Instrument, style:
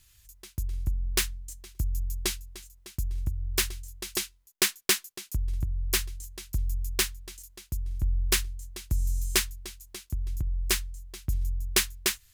drum kit, latin